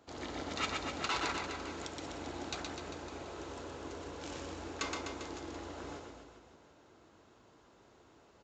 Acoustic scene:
kitchen